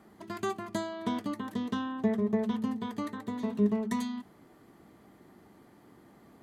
Flamenco loop 23
Nylon string guitar loop. Semi-flamenco style.
plucked, string